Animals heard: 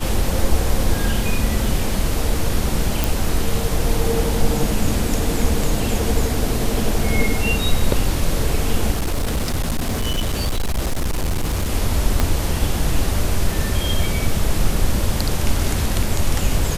Black-and-white Warbler, Hermit Thrush, Red-eyed Vireo